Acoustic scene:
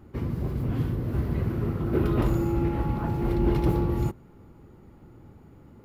subway